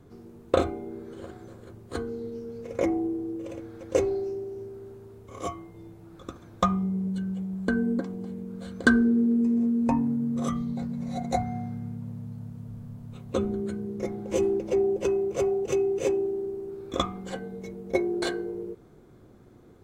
kalimba
yvan salomone
african, metallic